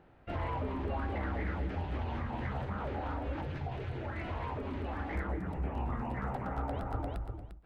Snark Hunting 123bpm
Harsh acid bass sound.
acid, bass, harsh, leftfield